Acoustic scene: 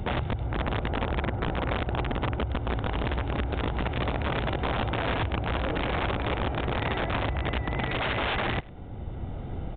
car